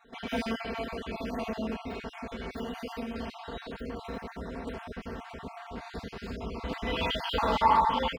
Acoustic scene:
subway station